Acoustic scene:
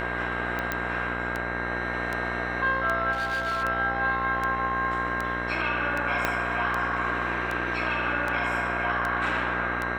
subway station